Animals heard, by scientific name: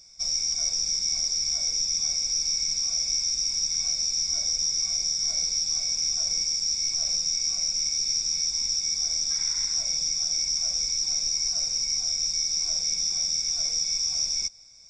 Boana albopunctata, Physalaemus cuvieri